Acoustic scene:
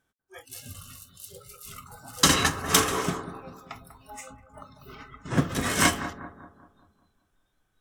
kitchen